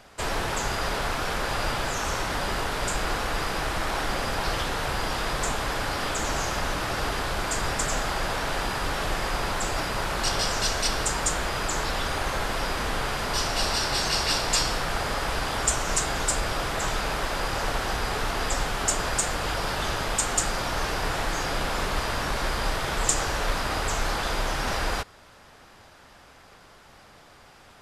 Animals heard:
Rufous-capped Warbler, Squirrel Cuckoo